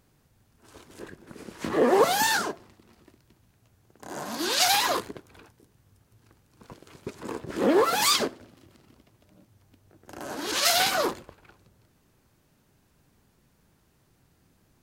Zipper for a tent or large bag
Zipping open and closed at various speeds. Recorded with a rigid tripod bag, with the intended purpose of voicing a tent being zipped up and down. Raw audio, unprocessed.
canvas, Zipper